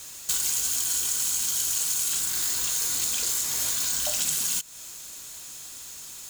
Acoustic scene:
restroom